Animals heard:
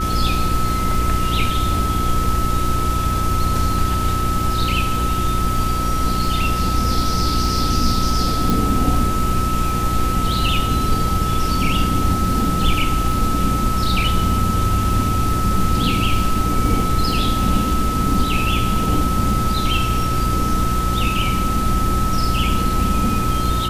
Black-throated Green Warbler, Hermit Thrush, Ovenbird, Red-eyed Vireo